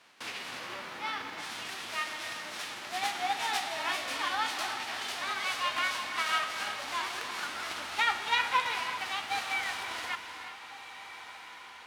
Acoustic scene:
park